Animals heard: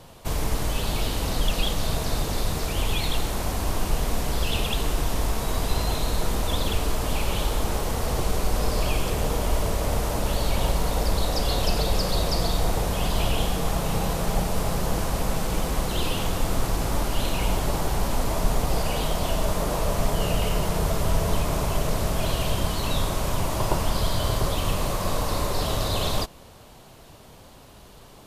Ovenbird, Red-eyed Vireo